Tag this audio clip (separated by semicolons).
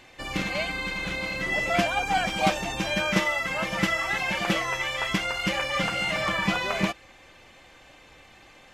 celebration; gaitas; street; festive; bagpipes